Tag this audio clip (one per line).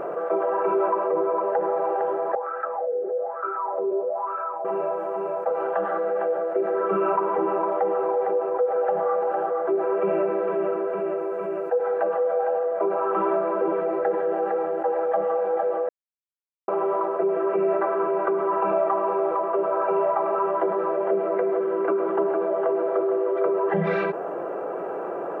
aggressive
big
bright
calm
chaotic
confused
dark
Different
discovery
disturbing
Efx
FX
Nature
Sound
Soundtrack
Space
Strange
Transformational
Ufo
Unique
Universe
Weird